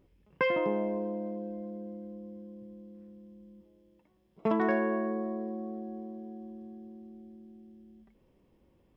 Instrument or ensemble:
electric guitar